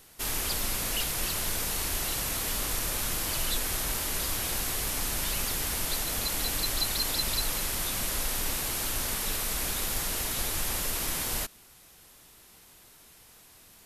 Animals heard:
Hawaii Amakihi, House Finch